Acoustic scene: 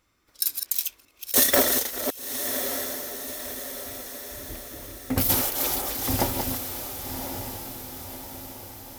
kitchen